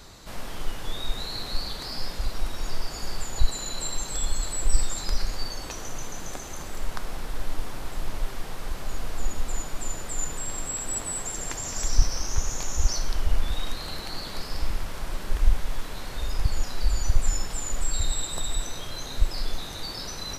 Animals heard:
Black-throated Blue Warbler, Golden-crowned Kinglet, Northern Parula, Olive-sided Flycatcher, Winter Wren